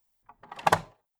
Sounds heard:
telephone, alarm